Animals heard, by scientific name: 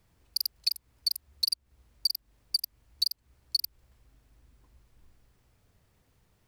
Gryllus bimaculatus